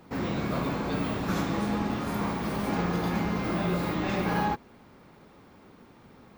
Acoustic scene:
cafe